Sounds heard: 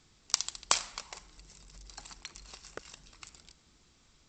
wood